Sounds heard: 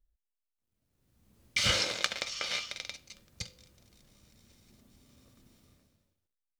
hiss